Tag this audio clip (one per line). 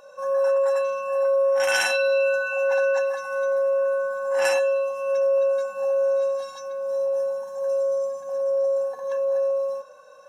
Buddhist
bell
bowl
Singing-bowl
Singing
Meditation